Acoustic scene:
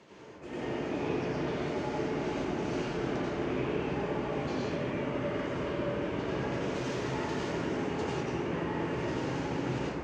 subway